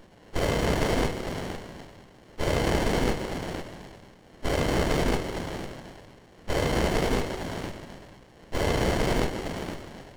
A foley of someone breathing through a respirator or gas mask at 40 breaths per minute